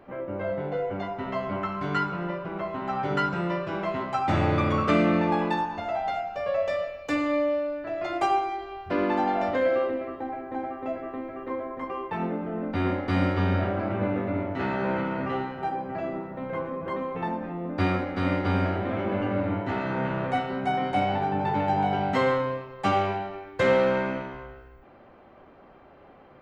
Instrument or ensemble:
solo piano